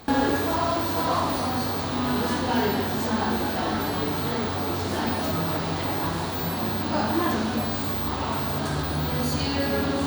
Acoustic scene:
cafe